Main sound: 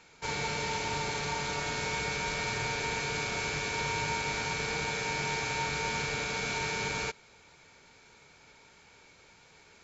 pump